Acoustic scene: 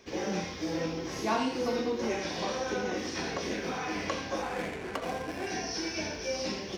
restaurant